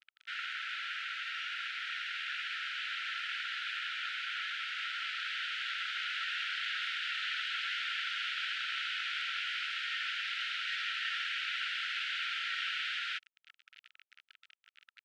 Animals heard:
Blue Jay